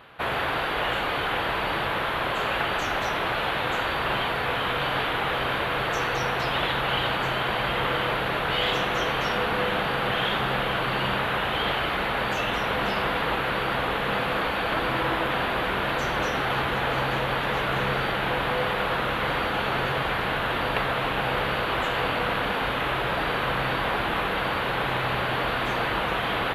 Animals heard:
Rufous-capped Warbler